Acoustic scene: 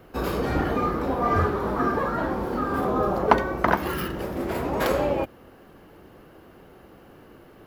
restaurant